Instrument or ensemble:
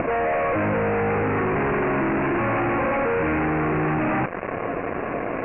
solo piano